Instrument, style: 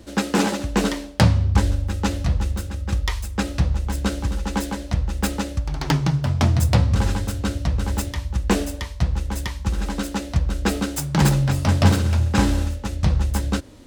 drum kit, latin